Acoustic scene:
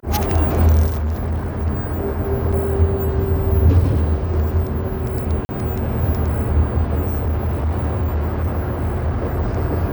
bus